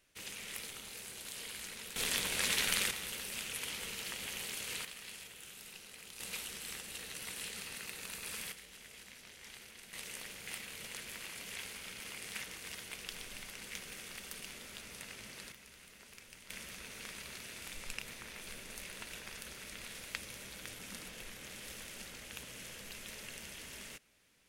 110813-frying potatos
13.08.2011: fourteenth day of ethnographic research about truck drivers culture. Oure in Denmark. In front of fruit-processing plant. Frying potatos outside the truck. Sound of sizzling.
camping-stove, swoosh, sizzle, field-recording